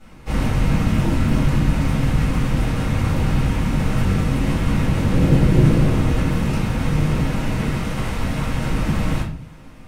Heavy Rain in a Thunder Storm 04
Huge thunderstorm with constant rumbling. Lots of rain and thunder. Recorded outside but from under a roof.
Be aware that there might be unwanted noise towards the end (footsteps, my dog walking, etc), but there's a lot there to work with.